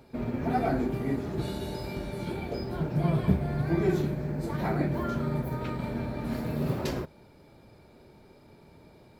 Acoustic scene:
cafe